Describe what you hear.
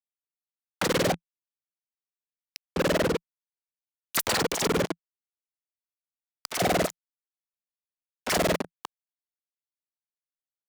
alien sound
alien random sound funny